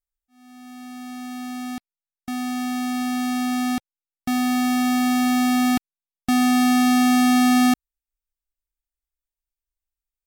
burg guillaume 2012 13 son2
Alarm Clock sound
Cheminement :
Son carré (Fréquence 250 Hz, Amplitude 0.8) + fondre en ouverture + changer le tempo + amplification (-5 dB)
Typologie :
Itération tonique
Morphologie :
Masse : son seul tonique mais répété
Timbre : bruyant, froid, impersonnel, stricte
Grain : lisse
Dynamique : L’attaque est violente mais graduelle grâce au fondu en ouverture
Profile mélodique : variation Scalaire
Alarm, clock, gradual